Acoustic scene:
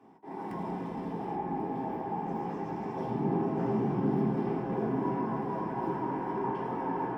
subway station